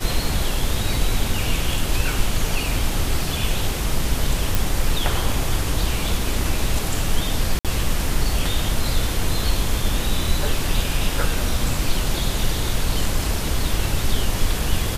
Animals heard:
Blue-headed Vireo, Eastern Wood pewee